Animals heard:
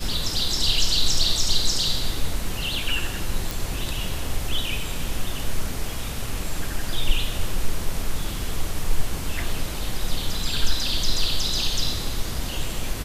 Brown Creeper, Ovenbird, Red-eyed Vireo, Wood Thrush